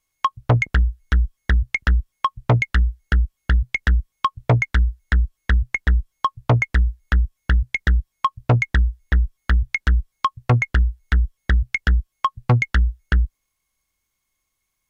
Some recordings using my modular synth (with Mungo W0 in the core)
Analog, Modular, Mongo, Synth, W0